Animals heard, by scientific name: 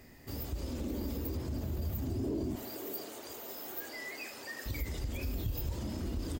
Cicadetta cantilatrix